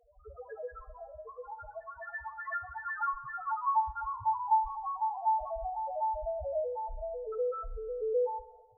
Dreams Of My Machine
This is a loop that I made with a homemade synth.
It is an arpeggiation of a few chords.